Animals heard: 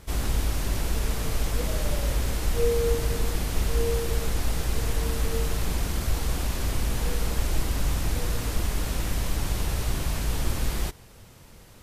Mourning Dove